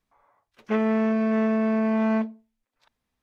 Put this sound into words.
Sax Baritone - A3 - bad-richness
Part of the Good-sounds dataset of monophonic instrumental sounds.
instrument::sax_baritone
note::A
octave::3
midi note::45
good-sounds-id::5514
Intentionally played as an example of bad-richness
baritone, good-sounds, neumann-U87, sax